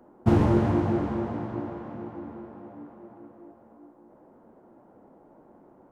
Made with NI Massive